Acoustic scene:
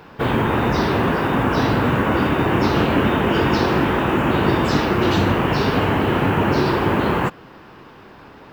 residential area